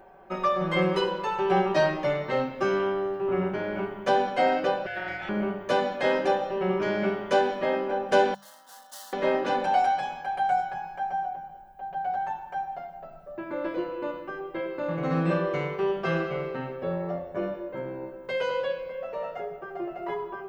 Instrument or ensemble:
solo piano